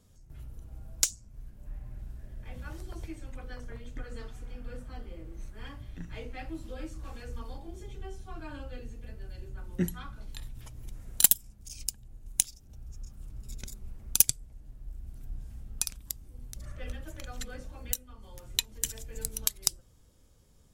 Spoons beating
Anhembi, Beating, Cutlery, Spoons